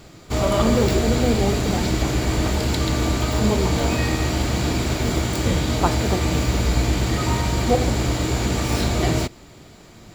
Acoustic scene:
cafe